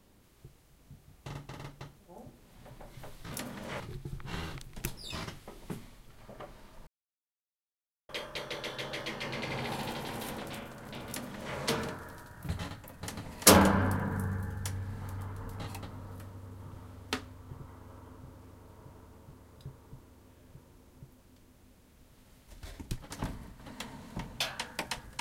Attic Door Springs 3
The springs on this ceiling door were super metallic so I wanted to record them, sorry for any time I touch the mic!